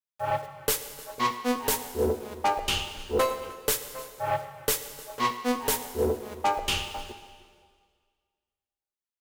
Massive Loop -32
Another weird experimental drumloop with a slight melodic touch created with Massive within Reaktor from Native Instruments. Mastered with several plugins within Wavelab.
120bpm, drumloop, loop, minimal